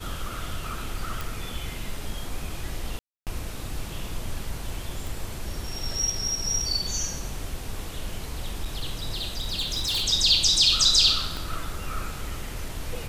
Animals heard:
American Crow, Black-throated Green Warbler, Ovenbird, Wood Thrush